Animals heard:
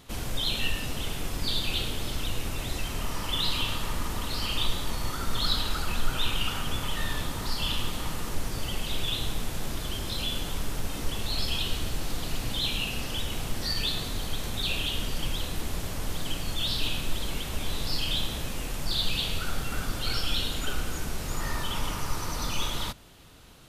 American Crow, Black-throated Blue Warbler, Blue Jay, Red-eyed Vireo, Yellow-bellied Sapsucker